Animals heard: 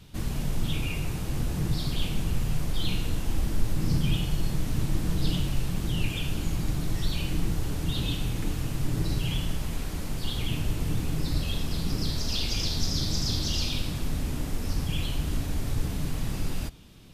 Ovenbird, Red-eyed Vireo